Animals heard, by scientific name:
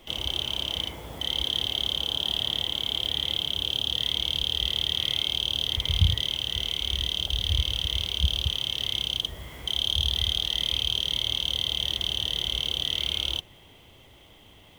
Gryllotalpa vineae